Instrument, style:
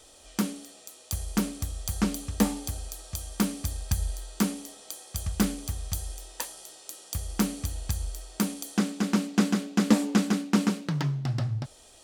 drum kit, rock